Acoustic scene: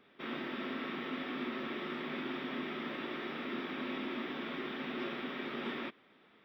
subway